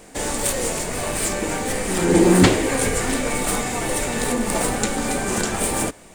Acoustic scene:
crowded indoor